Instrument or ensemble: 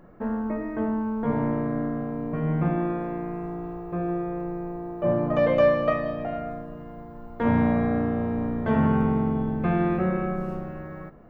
solo piano